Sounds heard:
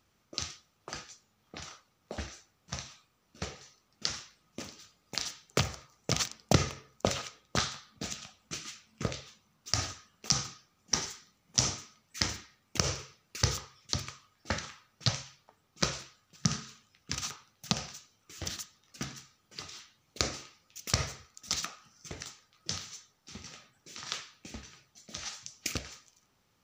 footsteps